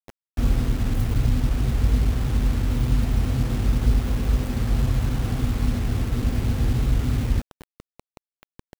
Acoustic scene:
car